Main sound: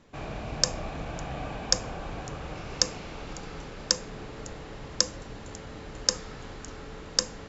valve